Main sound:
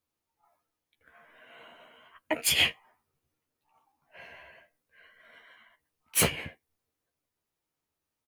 sneeze